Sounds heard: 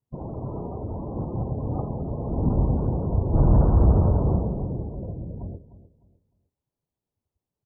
thunder, rain, water, thunderstorm